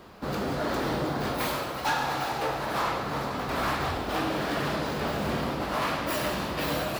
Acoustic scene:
restaurant